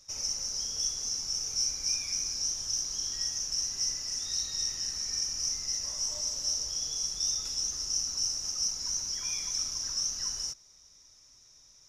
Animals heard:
Black-faced Antthrush, Piratic Flycatcher, Spot-winged Antshrike, Thrush-like Wren